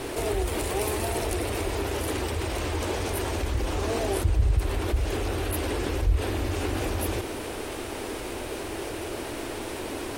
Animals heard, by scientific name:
Pholidoptera griseoaptera